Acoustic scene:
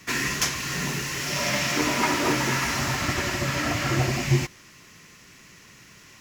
restroom